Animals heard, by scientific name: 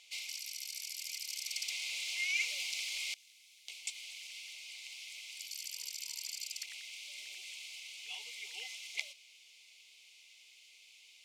Conocephalus fuscus